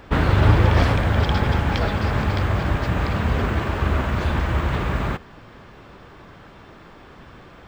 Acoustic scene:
residential area